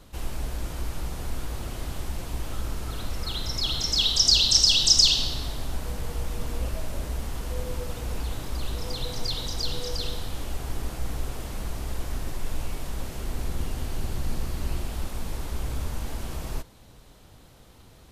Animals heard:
American Crow, Mourning Dove, Ovenbird